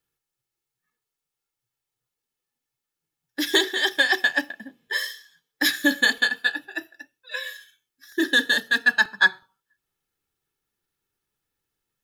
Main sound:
laughter